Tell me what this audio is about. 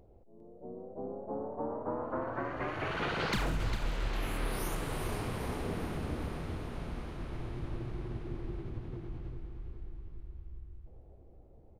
The spaceship's large ray gun fires.
atmosphere, large, laser, ray-gun, science-fiction, sci-fi, spaceship, technology